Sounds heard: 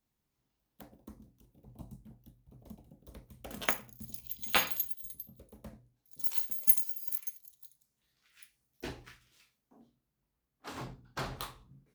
keyboard typing, keychain, window open close